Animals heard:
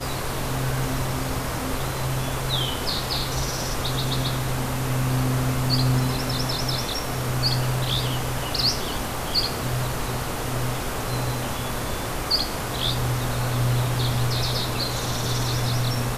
Dusky Flycatcher, Fox Sparrow, MacGillivray's Warbler, Mountain Chickadee, Western Tanager